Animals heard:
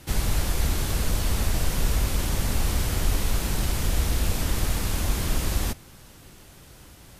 Winter Wren